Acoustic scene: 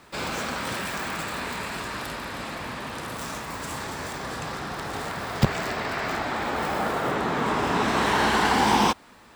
street